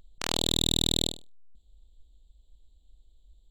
Music Note 4
Tags:
music note sample atmosphere stab musicbox Ace Piano Ambiance stabs Loop 5 this Random samples Recording Recording sound effect Erokia Erokia electronic live three fruity pack dj electronica loops substep Wobbles Wobbles beautiful pretty Dub one shot one LFO effects effects wobble wobble noise dubstep sub
5, Ace, Ambiance, atmosphere, dj, effect, electronic, electronica, Erokia, fruity, live, Loop, music, musicbox, note, pack, Piano, Random, Recording, sample, samples, sound, stab, stabs, this, three